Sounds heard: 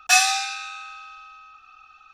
gong, percussion, musical instrument, music